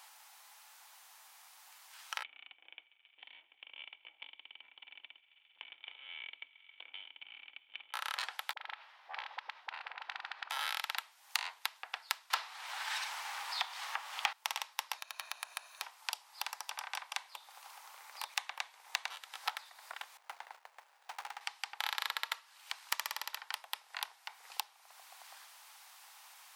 Foley, cracking floors, take-2
Foley of creaking floor boards, take 1.
I'd also love to hear/see what you make with it. Thank you for listening!
foley, creaking, boards, floor